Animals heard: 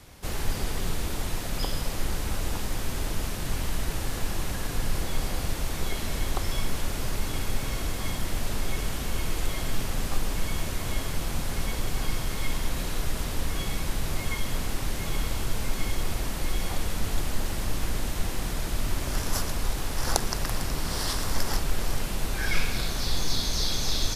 Blue Jay, Ovenbird